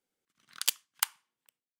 Weapons Gun Small Reload 003
Foley effect for a small pistol or gun being reloaded.
click, gun, guns, latch, mechanical, pistol, reload, weapon, weapons